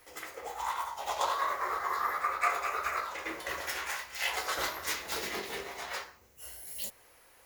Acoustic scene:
restroom